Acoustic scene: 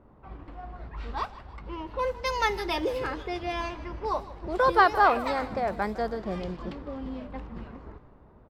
park